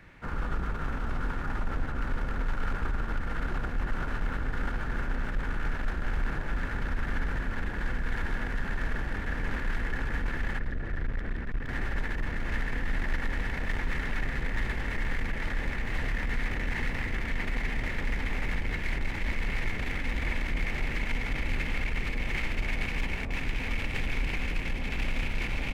Noisemetro (Long)
The sample are mixed and processed. The fade-in/stopping done by filters & the noises, the full sample done by glitching, granulize & adding more sounds: Doorclosing, drive starting, -stopping & dooropening/drive ending.
avenue, glitchy, harsh-noise, long, longer, metro, metroline, noise, noisemetro, subway, syntheish, under-avenue, underground